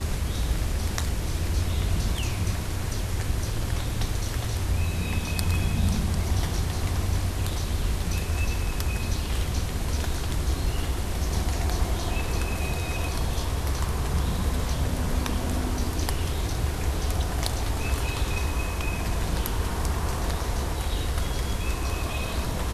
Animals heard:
Black-capped Chickadee, Tufted Titmouse, unidentified bird